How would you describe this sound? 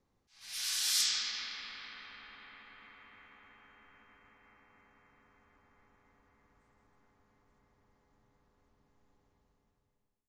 Coins Scraping Cymbal
cymbal, scrape